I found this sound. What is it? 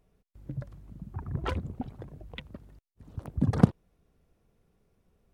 Water and bubbles pressuring through tube
Water being pushed back and forth through a tube interacting with air bubbles to make weird sounds.
For the geeks:
pipe, gurgle, drain, bubbling, thick, stream, water, blood, bubbles, flow, fluid, liquid, tube, gargling, pressure, air